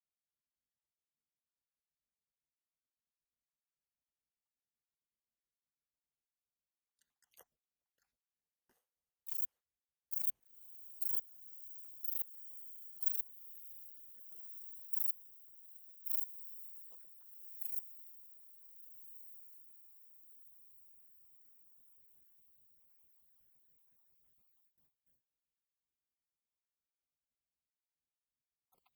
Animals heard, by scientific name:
Rhacocleis poneli